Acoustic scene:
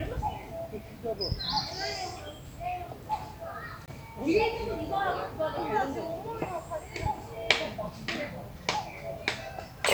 park